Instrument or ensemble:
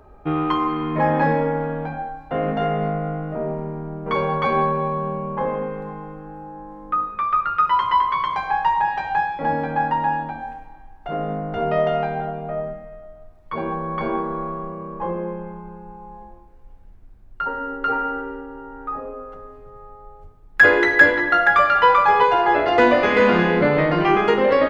solo piano